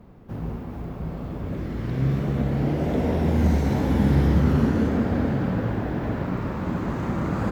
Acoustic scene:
residential area